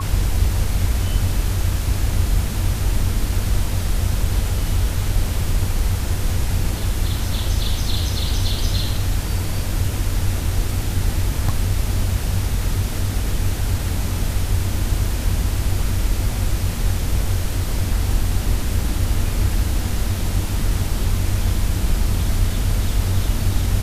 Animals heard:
Black-throated Green Warbler, Hermit Thrush, Ovenbird